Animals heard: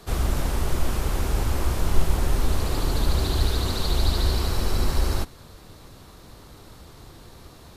Pine Warbler